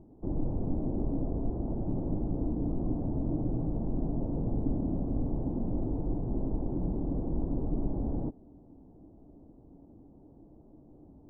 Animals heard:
Winter Wren